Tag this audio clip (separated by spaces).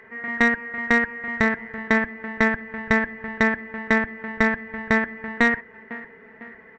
bpm minimal 120 synth electro-house delay house electro